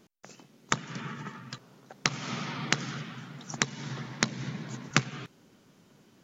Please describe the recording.
Gym Sounds 01
Playing Basketball in the gym.
Ball, Basketball, Dribbling, Foley, Gym, sound